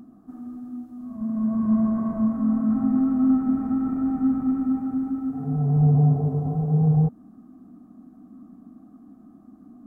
softAmbienc3 Edit 1 Export 1
A mellow and uneasy feeling background ambiance made from a simple keyboard arrangement.
background, abstract, science